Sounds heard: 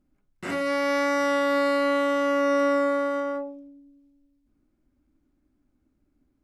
bowed string instrument, musical instrument, music